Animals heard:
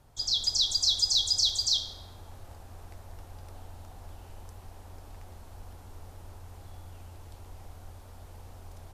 Blue-headed Vireo, Ovenbird